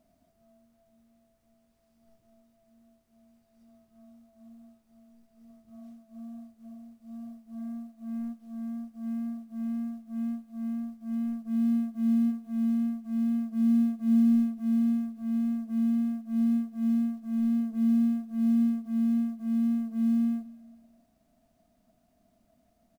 singing-bowl-leather02
Another recording of the same singing bowl played with the leather part of the mallet. While it gives a rather special bass sound, the leather part is supposed to be the handle of the mallet, so I'm not sure it's meant to be played this way, at least in a traditional sense.
thalamus-lab, harmonic, singing-bowl, tibetan-bowl, bowl